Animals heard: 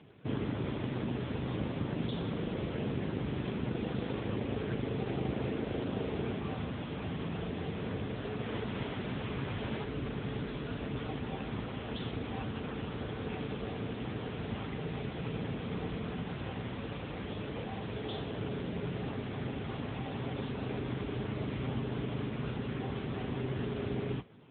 Cabanis's Wren